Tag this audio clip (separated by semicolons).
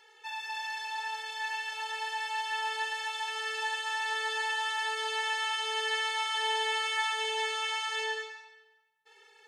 Instrument; Orchestra; Spook